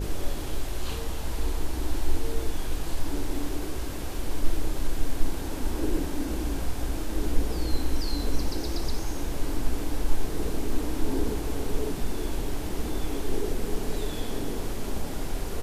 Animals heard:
Black-throated Blue Warbler, Blue Jay